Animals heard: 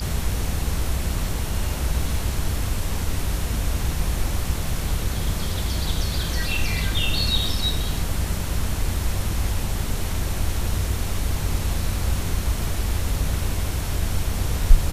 Ovenbird, Swainson's Thrush